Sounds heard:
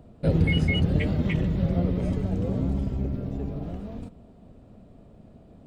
race car and auto racing, alarm, car, motor vehicle (road), vehicle